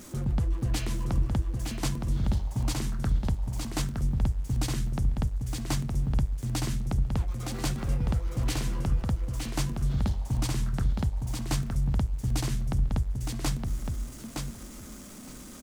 Weird Night Beat by DSQT 124 bpm
Just a dark(ish) breakbeat loop I made in a few minutes. I have no use for it, but you can decide its destiny!